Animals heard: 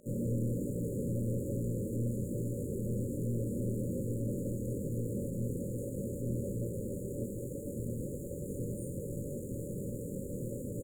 Black-capped Chickadee